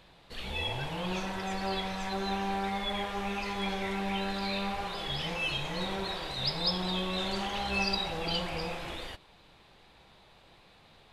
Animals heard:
Apapane, Iiwi, Red-billed Leiothrix